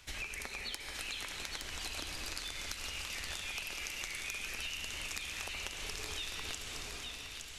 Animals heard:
Apapane, Hawaii Amakihi, Red-billed Leiothrix